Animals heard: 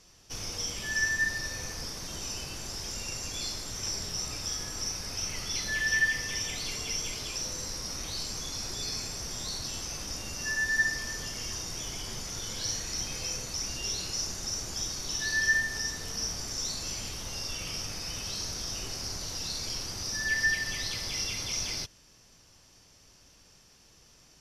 Black-billed Thrush, Striped Cuckoo, Undulated Tinamou, White-winged Becard, unidentified bird